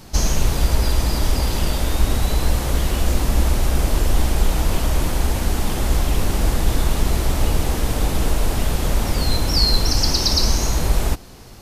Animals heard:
Black-throated Blue Warbler, Eastern Wood pewee, Yellow-rumped Warbler